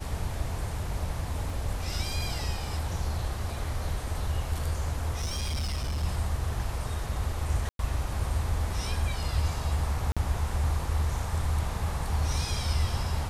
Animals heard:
Gray Catbird